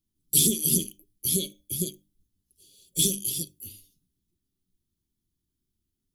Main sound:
throat clearing